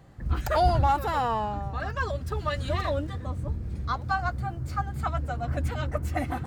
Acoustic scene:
car